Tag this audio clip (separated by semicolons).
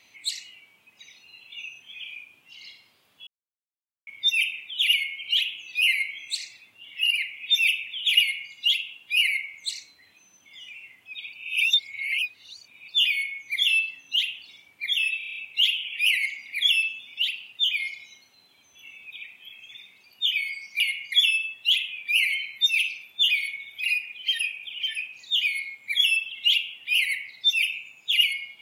bird; bird-call; Bird-song; cardinal; spring-sounds